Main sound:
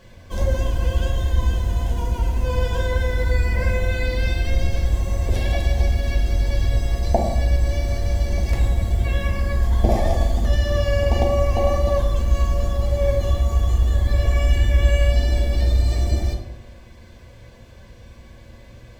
mosquito